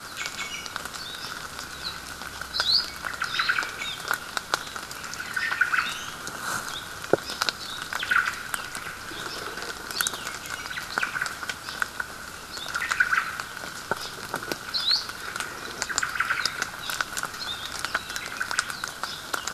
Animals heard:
Apapane, Hawaii Akepa, Iiwi, Omao